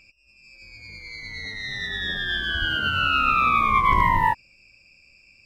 Bomb Dropping
The whistling SFX created when a bomb approaches from the skies. Created with Audacity.